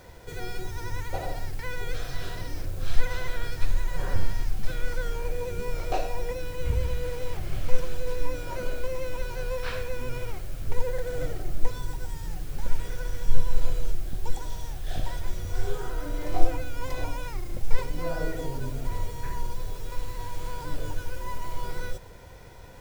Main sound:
mosquito